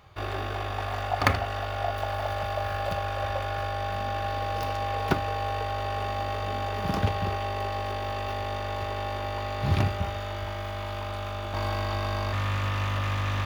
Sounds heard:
coffee machine, wardrobe drawer open close